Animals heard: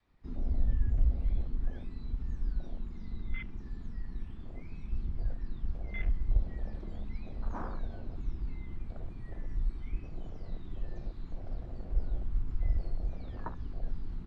Rufous-collared Sparrow, Yellow-backed Oriole